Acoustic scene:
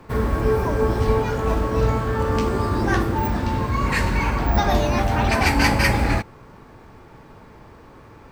park